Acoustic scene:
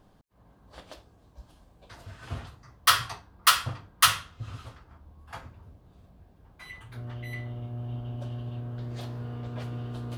kitchen